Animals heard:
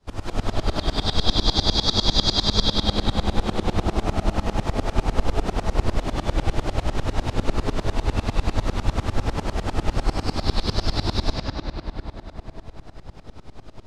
Blue-headed Vireo, Common Yellowthroat, Ovenbird